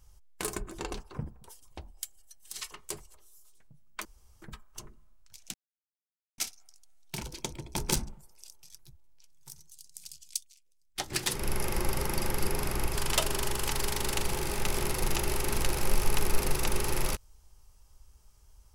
Projectionist and his Analog Movie Projector
analog, cinema, cinematography, effect, fx, movie-projector, projectionist, sfx, sound-design, sound-effect